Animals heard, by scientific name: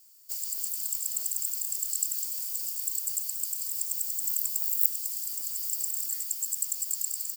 Decticus albifrons